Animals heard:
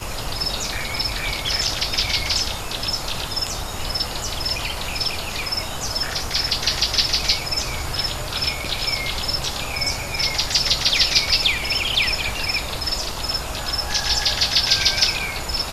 Gray-backed Camaroptera